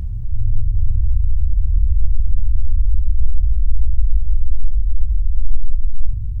Low bassy rumble
A low bass rumble I made in Audacity